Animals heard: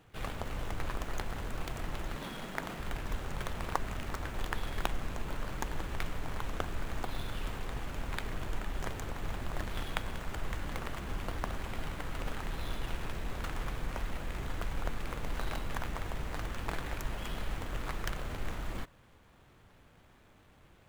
Blue-headed Vireo